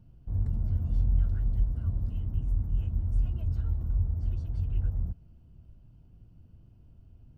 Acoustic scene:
car